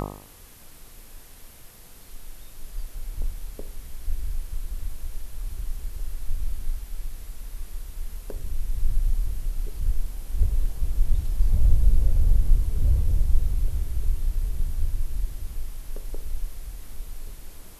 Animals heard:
Hawaii Amakihi